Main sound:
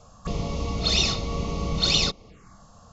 slide rail